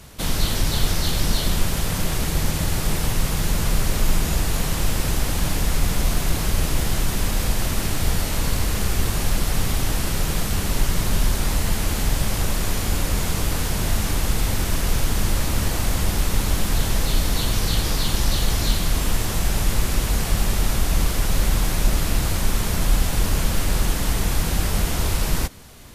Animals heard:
Golden-crowned Kinglet, Ovenbird